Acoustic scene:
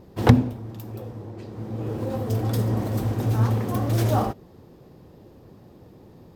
crowded indoor